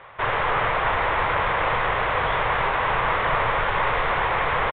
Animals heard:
MacGillivray's Warbler